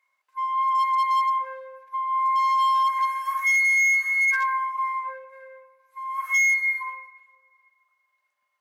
Flute Play C - 09
Recording of a Flute improvising with the note C